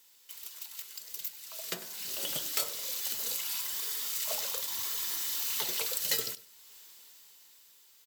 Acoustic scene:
kitchen